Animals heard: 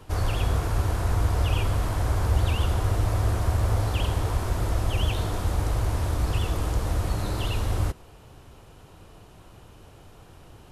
Red-eyed Vireo